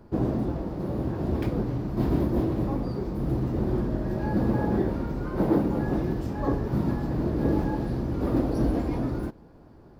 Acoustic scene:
subway